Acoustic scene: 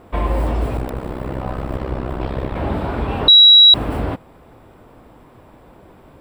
subway station